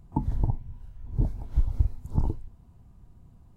random rummaging
Do you have a request?